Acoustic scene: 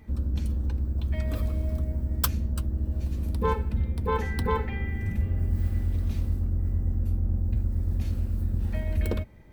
car